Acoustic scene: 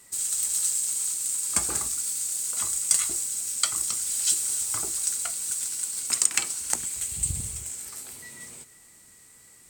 kitchen